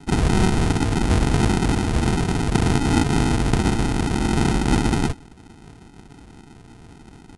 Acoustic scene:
subway station